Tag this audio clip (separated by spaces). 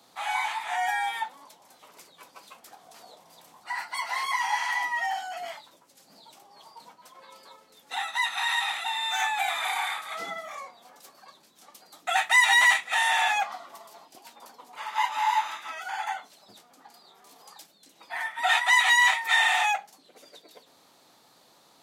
environmental-sounds-research chickens coop